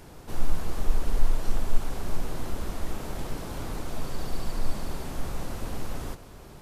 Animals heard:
Dark-eyed Junco